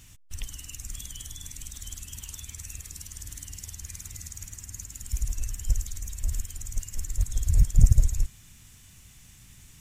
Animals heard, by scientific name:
Omocestus viridulus